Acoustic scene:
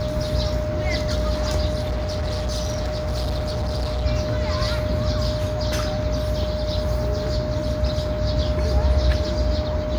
park